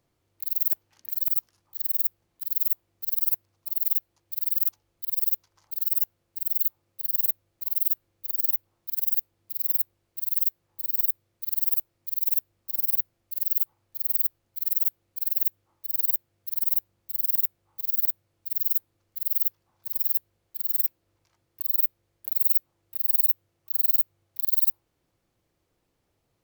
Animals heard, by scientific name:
Platycleis sabulosa